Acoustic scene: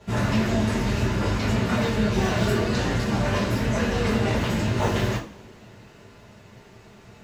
crowded indoor